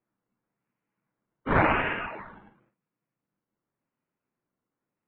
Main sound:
sigh